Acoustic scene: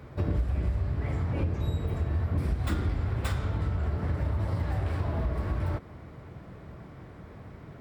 subway station